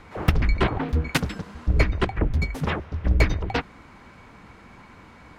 This loop has been created using the program Live included Ableton 5and krypt electronic sequencer drums plug in in the packet of reaktorelectronic instrument 2 xt